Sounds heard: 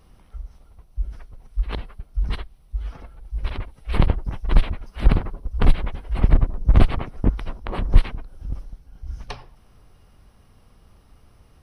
door open close, footsteps